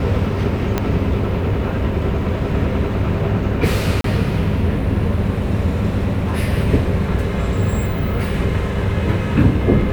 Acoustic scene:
bus